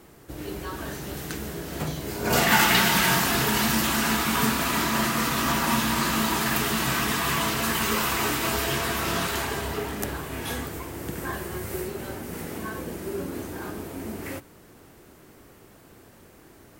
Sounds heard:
toilet flushing